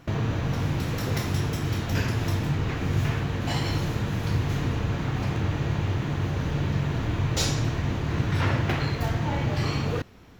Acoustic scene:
restaurant